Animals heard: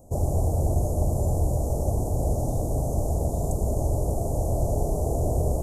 American Robin